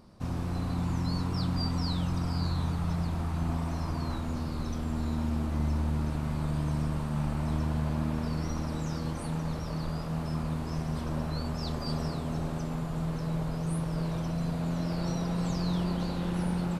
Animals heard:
Rufous-collared Sparrow